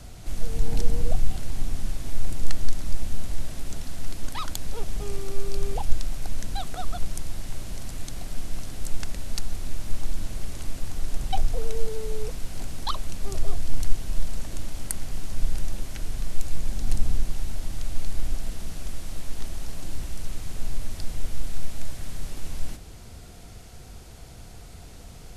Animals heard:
Hawaiian Petrel